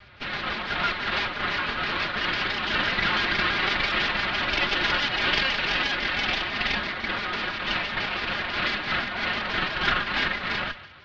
20080810.gannet.colony
This is the general ambience at the famous Gannet breeding colony at Bonaventure Island, Gaspé Peninsula, Quebec. Recorded using two Shure WL183 capsules, Fel preamplifier, and Edirol R09 recorder.
lpel, sula, fou-de-bassan, field-recording, seabirds, colony, nature, jan-van-gent, birds, basstolpel, alcatraz, gannet, morus-bassanus